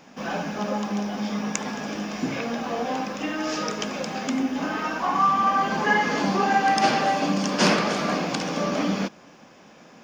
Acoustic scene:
cafe